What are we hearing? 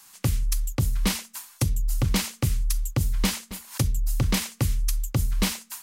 Created in Hydrogen and Korg Microsampler with samples from my personal and original library.Edit on Audacity.
bpm, drums, pack, korg, free, fills, loop, library, groove, pattern, edm, sample, beat, kick, hydrogen, dance